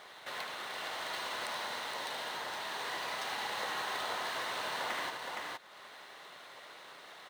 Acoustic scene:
subway station